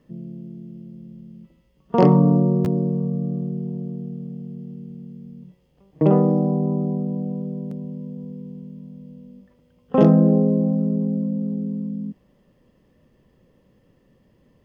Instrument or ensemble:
electric guitar